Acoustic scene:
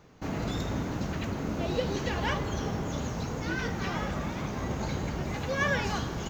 park